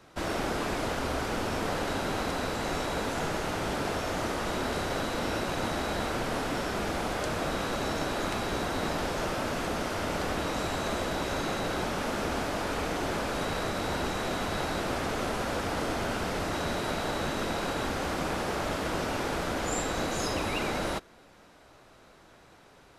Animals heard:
Buff-throated Saltator